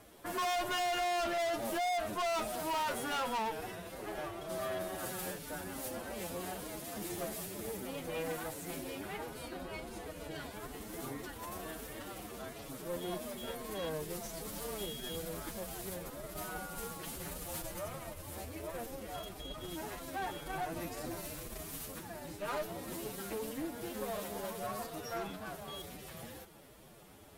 ambiance marche 4
A market place outside of Paris, voices of buyers,fruits and vegetable sellers, typical french athmosphere. Recorded with a zoom h2n.
France, french, language, market-place, Paris